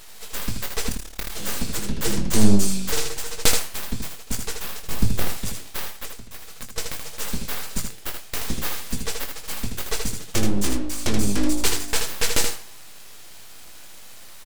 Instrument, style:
drum kit, afrocuban